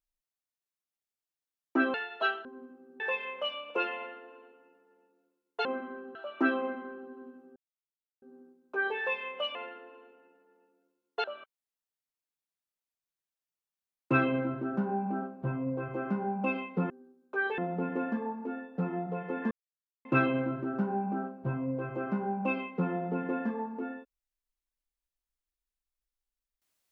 steel drums 90bpm key of a
steel drum loops
drum-loop, drums, percs, percussion-loop, quantized, steel, sticks